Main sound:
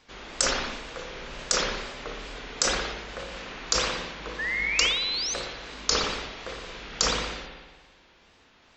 valve